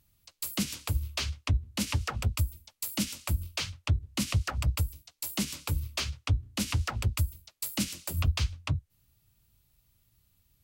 This track should be appropriate for almost any modern game. The new version of the game "Hardware: Rivals" was put into mind when creating this. I liked the unique style of that game. Perhaps you can use this track for an intro. Enjoy this relaxing but pumping beat.
Made using FL Studio.
modern, 100-bpm, loop, drum-loop, funky, drum, beat